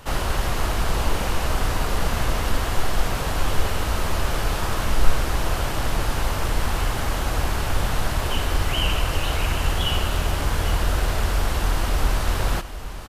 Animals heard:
Scarlet Tanager